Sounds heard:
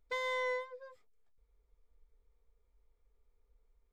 wind instrument and woodwind instrument, musical instrument, music